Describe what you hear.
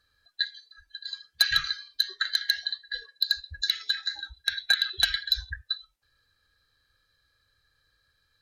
for the second sound I shake ice cubes in a glass, I amplify the sound and reduce the height.